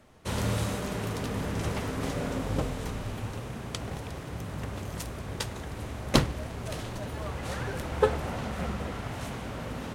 street light day people traffic activity soft haze Verdun, Montreal, Canada
activity, Canada, day, haze, light, Montreal, people, soft, street, traffic